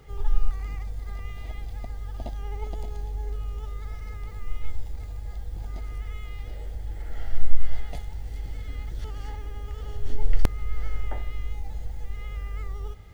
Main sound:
mosquito